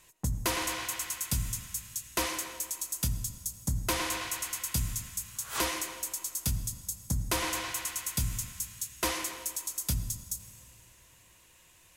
Dubstep beat #3 (140 BPM)
Beat created with Logic 9 on Mac. Using VST(s) and Logic effects. Hats and snares are from EZ Drummer and Logic instruments. Mixed and mastered on the same software with Ozone 4.
Hi, i'm an amateur Dubstep producer,
Please come and check my tracks, give feedback if you want. And if you use one of my loops please give me some credit. Everything is free, and will always be. So if you play the game i'll create more and more :). Here is a beat i created ! Enjoy <3
Love
140, drum, dubstep, free, loop, royalty